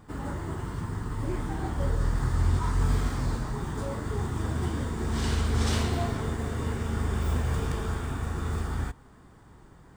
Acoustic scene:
residential area